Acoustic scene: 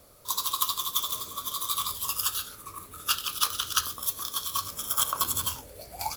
restroom